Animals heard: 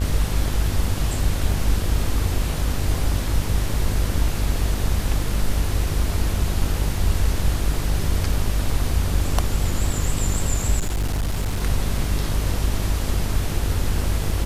Black-and-white Warbler